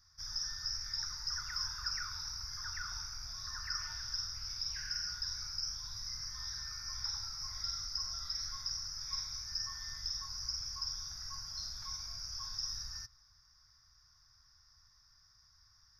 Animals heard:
Collared Trogon, Gray Antbird, Plumbeous Pigeon, Russet-backed Oropendola, Screaming Piha, Thrush-like Wren